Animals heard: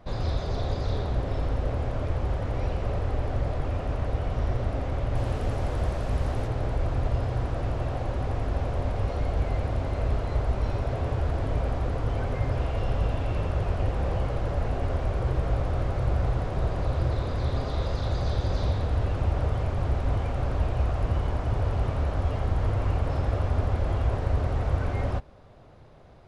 Ovenbird, Red-winged Blackbird